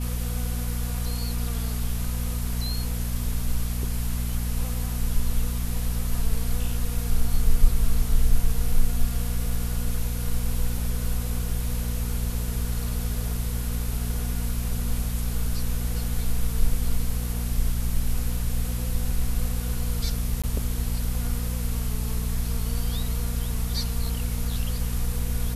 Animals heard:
Eurasian Skylark, Hawaii Amakihi, Warbling White-eye